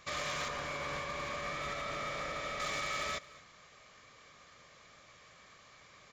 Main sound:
pump